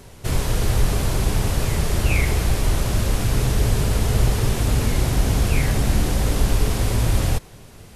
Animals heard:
Veery